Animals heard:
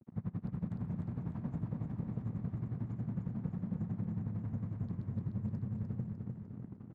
Northern Cardinal